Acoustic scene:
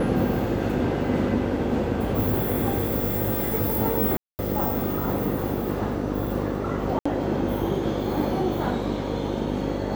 subway station